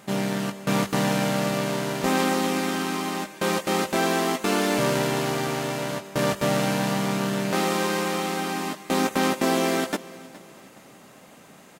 Massive Synth
A synth loop made in FL Studio.
I've actually used this same sound for a couple songs. Enjoy!
instruments, jazzy, massive, native, synth